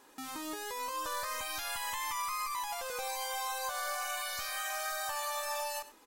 some kinda intro or fill for a fast pace track. i don't know what you'll do with it.
harmony, synth